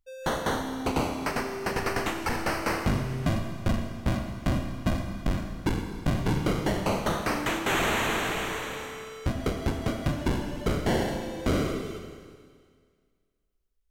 block wave
made with beep box
music, block, beepbox, beats, song